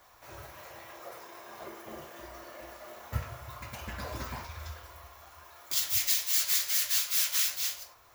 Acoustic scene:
restroom